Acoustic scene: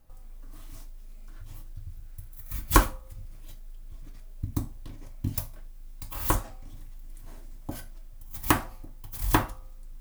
kitchen